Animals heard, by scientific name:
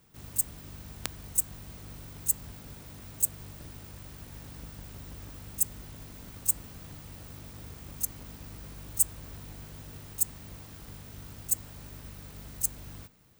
Eupholidoptera schmidti